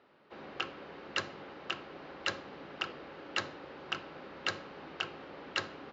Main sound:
valve